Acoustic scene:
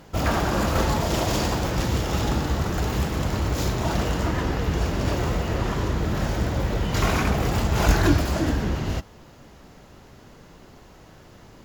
residential area